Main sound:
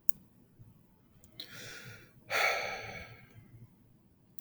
sigh